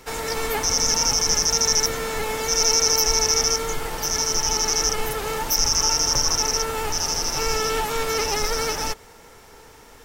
20060628.insects.earlymorning
insect sounds recorded early in the morning in Mediterranean scrub during summer. Includes Sandwasps, cicadas, flies and others. Sennheiser ME66 > Shure FP24 > iRiver H120 (rockbox) / sonidos de inectos por la mañana en el matorral, con chicharras, Bembix, moscas...
field-recording, cicadas, ambiance, insects, scrub, donana, nature, summer